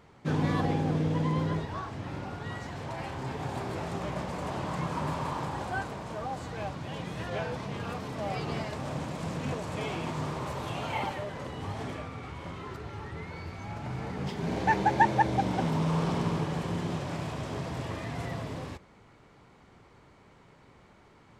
Sound from within crowd watching the "Ride in a Monster Truck" exhibition, with sparse dialogue as truck moves around, roaring and fading in and out.